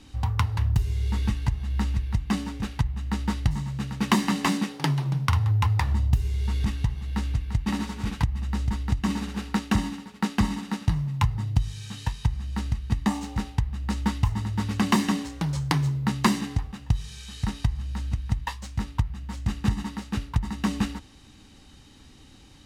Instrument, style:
drum kit, latin